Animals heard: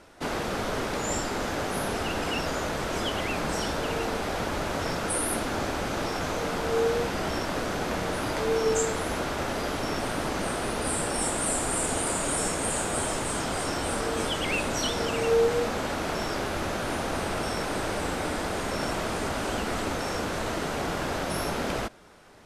Buff-throated Saltator, White-eared Ground-Sparrow